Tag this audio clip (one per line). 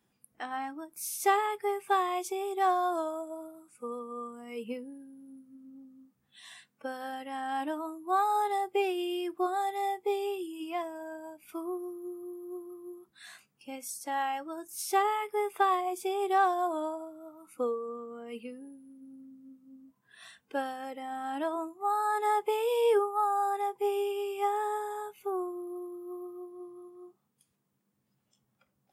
female
hook
loop
song
vocal
voice
woman